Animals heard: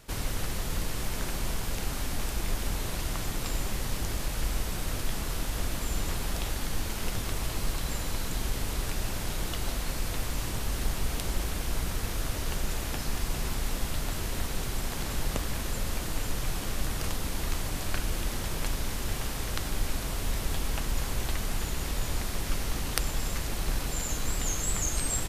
Black-and-white Warbler, Brown Creeper, Golden-crowned Kinglet